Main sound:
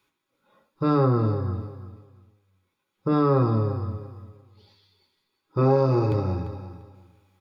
sigh